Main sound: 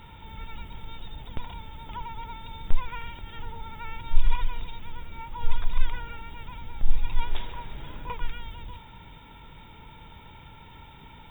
mosquito